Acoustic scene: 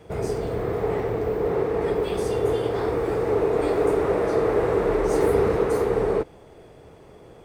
subway